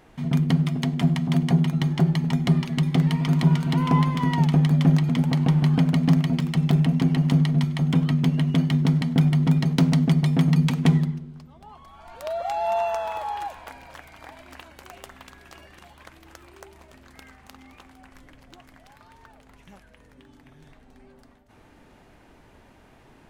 shimbashi festival taiko
Taiko Drumming at a street fair in the Shimbashi neighborhood of Tokyo. This drumming marks the end of the festival. You can hear cheers and applause afterwards.
Recording made on 24 July 2009 with a Zoom H4 recorder.
asia, dance, festival, japan, shimbashi, taiko, tokyo